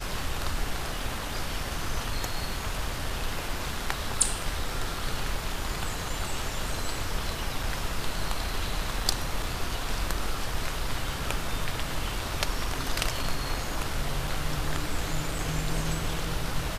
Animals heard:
Black-throated Green Warbler, Blackburnian Warbler